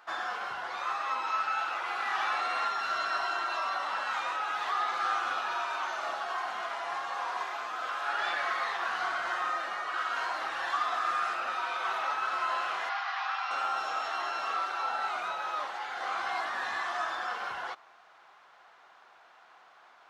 Here we find a crisp overlay of various screaming voices and background noise to make a great panicking crowd sound.
Crowd, Panic